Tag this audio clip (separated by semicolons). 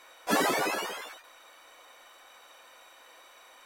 bright; dark; fantasy; game; mage; magic; necromancer; shaman; sorcerer